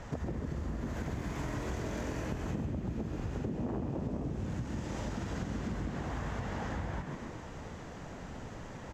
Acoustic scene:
street